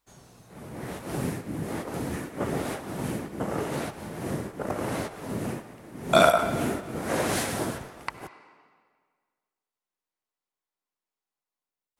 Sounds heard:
burping and eructation